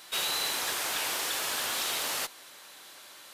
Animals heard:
Eastern Wood pewee, Red-eyed Vireo